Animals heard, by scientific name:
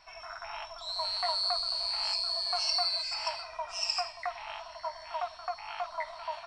Dendropsophus minutus, Elachistocleis matogrosso, Phyllomedusa sauvagii, Physalaemus albonotatus, Physalaemus nattereri, Scinax fuscovarius